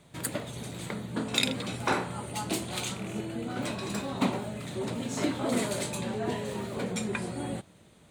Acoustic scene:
restaurant